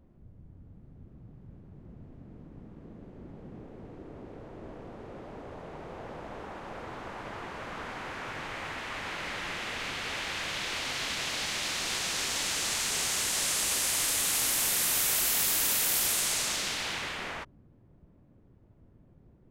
Simple white noise sweep.
Whoosh, Riser, Sweep